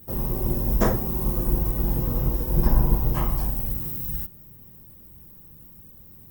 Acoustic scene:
elevator